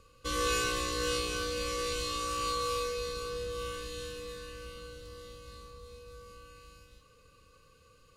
Recording of a single plucked string of the tamboura (indian instrument)
plucked, string, long, indian, tamboura, high-quality